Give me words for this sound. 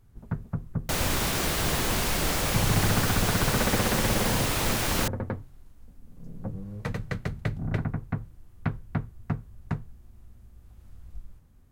wood creaks deep long door or ship hull2
creaks, deep, door, hull, or, ship, wood